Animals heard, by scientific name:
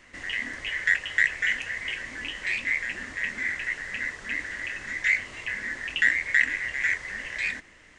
Boana bischoffi, Leptodactylus latrans, Sphaenorhynchus surdus